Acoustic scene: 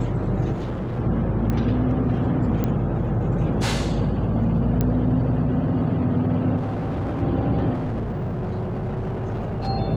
bus